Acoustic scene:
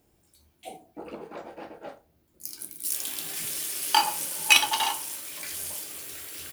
restroom